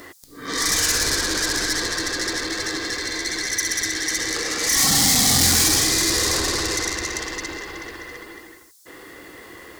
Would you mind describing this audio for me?
Beast Roar lvl3
Monster, beast, demon, growl, lion, roar, voice